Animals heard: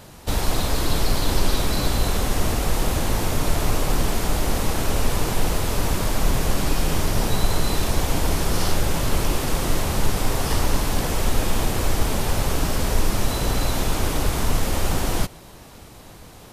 Black-throated Green Warbler, Ovenbird